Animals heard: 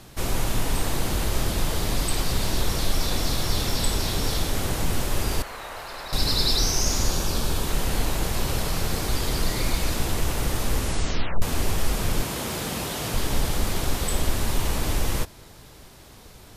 Black-throated Blue Warbler, Chestnut-sided Warbler, Ovenbird